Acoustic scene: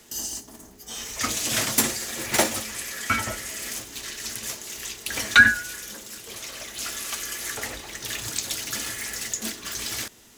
kitchen